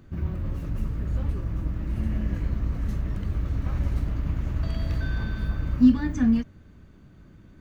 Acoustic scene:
bus